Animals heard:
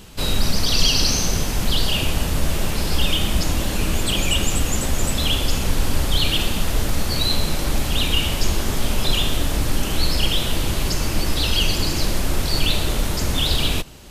Black-and-white Warbler, Black-throated Blue Warbler, Chestnut-sided Warbler, Red-eyed Vireo